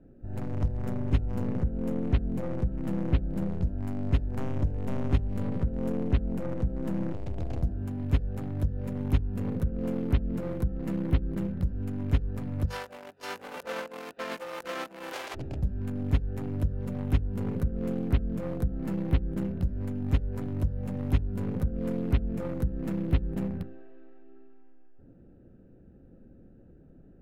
Guitar And Synth Loop
background, beat, rubbish, free, 130-bpm, drum-loop, loops, synth, beats, loop, guitar, groovy, music, quantized, garbage